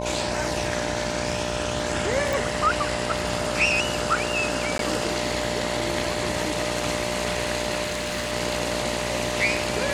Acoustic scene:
park